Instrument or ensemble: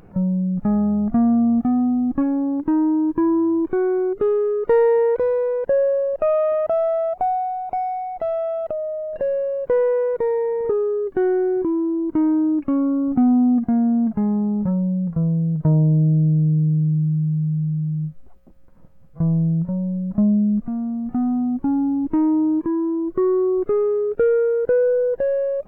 electric guitar